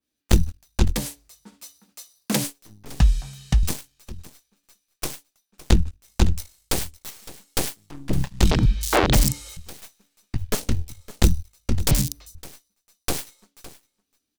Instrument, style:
drum kit, rock